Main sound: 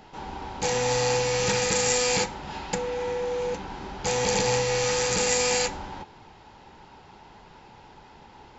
slide rail